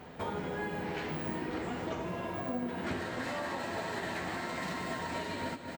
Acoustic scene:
cafe